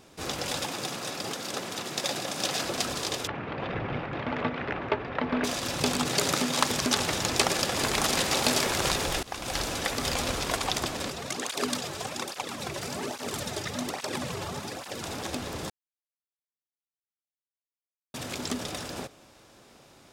210908 Hail, heavy rain wind, on roof, mono, TORONTO 3am
Hail on roof, windy storm, mono. Audio Technica AT875r.
hail, rain, storm, weather, wind